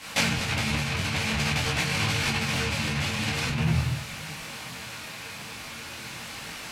DIST GUIT 150BPM 10
Metal guitar loops none of them have been trimmed. they are all 440 A with the low E dropped to D all at 150BPM
DUST-BOWL-METAL-SHOW, REVEREND-BJ-MCBRIDE, 2-IN-THE-CHEST